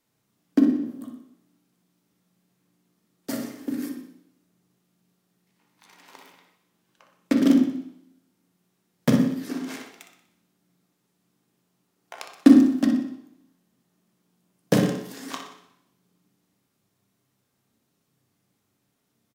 Tupperware with cereal, handling, open lid
opening and closing the lid of a large piece of plastic tupperware
cereal, cooking, handling, kitchen, lid, open, plastic, pop, top, tupperware